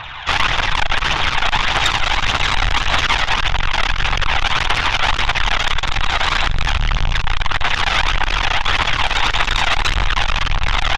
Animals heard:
Golden-crowned Kinglet, Mountain Chickadee